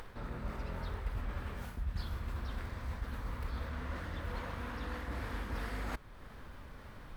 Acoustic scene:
residential area